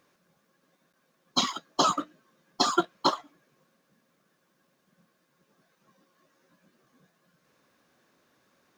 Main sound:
cough